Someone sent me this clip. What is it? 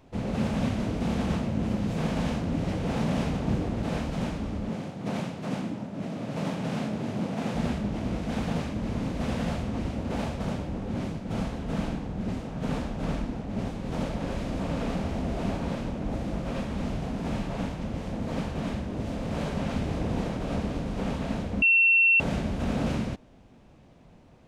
Freight train going over small bridge. Recorded using a Sony PCM M-10.